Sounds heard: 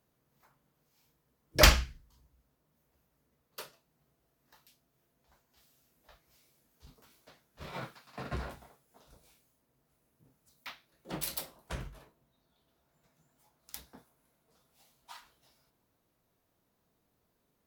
door open close, footsteps, light switch, window open close